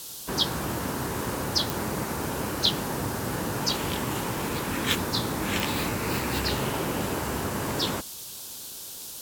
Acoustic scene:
residential area